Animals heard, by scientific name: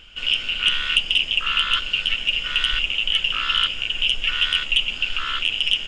Leptodactylus latrans, Scinax perereca, Sphaenorhynchus surdus